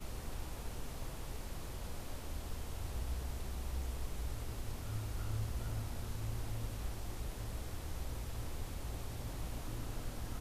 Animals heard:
American Crow